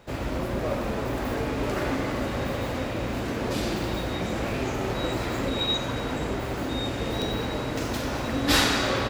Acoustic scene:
subway station